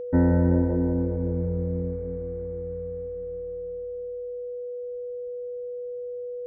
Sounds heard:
acoustic guitar, guitar, plucked string instrument, musical instrument, music